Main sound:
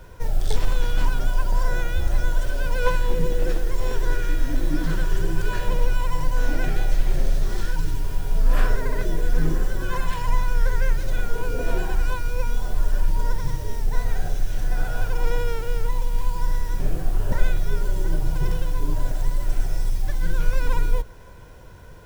mosquito